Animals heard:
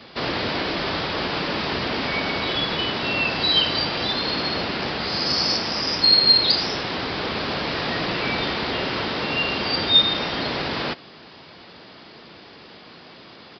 Black-throated Green Warbler, Hermit Thrush